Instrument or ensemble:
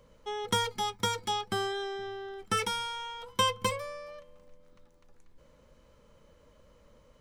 acoustic guitar